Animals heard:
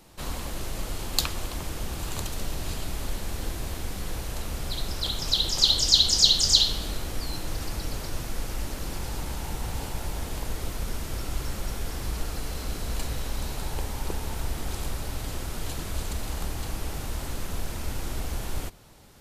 Black-throated Blue Warbler, Nashville Warbler, Ovenbird